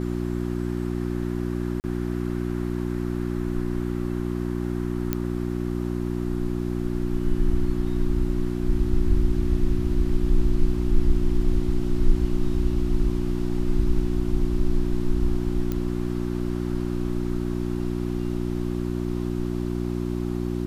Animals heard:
Golden-crowned Kinglet, Hermit Thrush